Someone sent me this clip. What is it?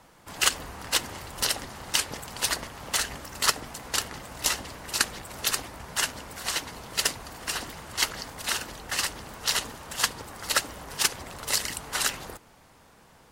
Footsteps, Muddy, D
Raw audio of footsteps in some squelchy mud.
An example of how you might credit is by putting this in the description/credits:
foot, footstep, footsteps, mud, muddy, squelch, squidgy, step, steps, watery